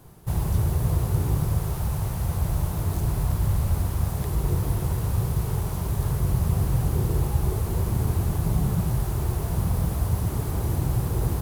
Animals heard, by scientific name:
Roeseliana roeselii